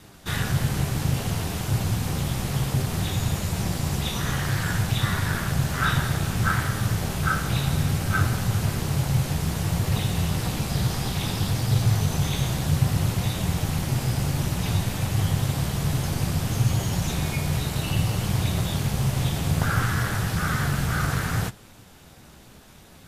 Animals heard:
American Crow, American Robin, Black-throated Green Warbler, Hermit Thrush, Ovenbird